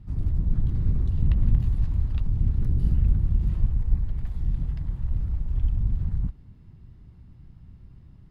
Rumbling wind & ice skating
A recording made on the ice of a small local lake. Heavy rumble of the wind interspersed with sounds of people skating, skiing and chattering away merrily. A barking dog appears at one point. Recorded with a Zoom H1.
people, ice, winter, field-recording, snow, skiing, skating, wind